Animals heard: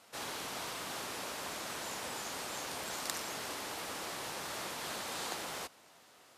Blackburnian Warbler